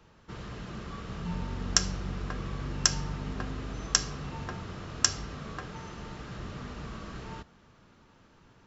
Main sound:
valve